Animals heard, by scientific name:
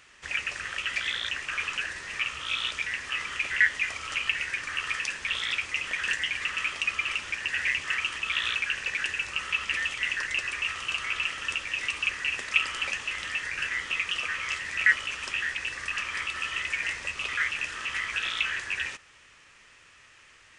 Boana bischoffi, Scinax perereca, Sphaenorhynchus surdus